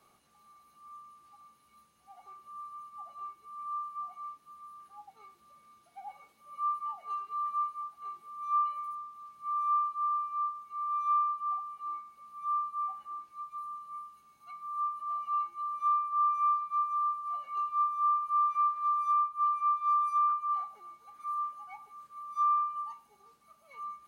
Wine Glass Resonance
A wine glass made to resonate by running a wet finger around the rim of the glass. This recording has slight clicks as the camera uses the automatic gain control. I would not recommend this for serious recording. Recorded on a Canon D550 camera.